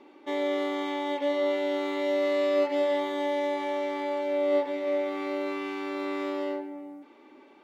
Violin Tuning
For Me, it's very easy to tune my violin correctly by using the fine tuners, but if it's VERY out of tune, then I use the tuning pegs and try NOT to break my violin. However, this demo of me tuning my violin is actually used for the fine tuners. Then I added some Church Hall Reverb in Audacity, to make it sound like I'm getting ready for a concert.